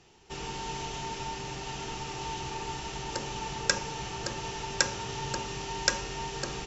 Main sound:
valve